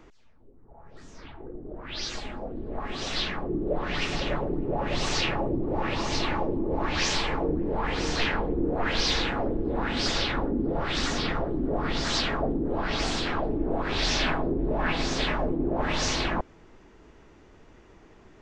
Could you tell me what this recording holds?
Noise Cache 9
Another weird sound made by "wah wah-ing" and echoing Audacity's noise choices.
alien, bass, space, noise, water, weird, horror, sci-fi, psychic, death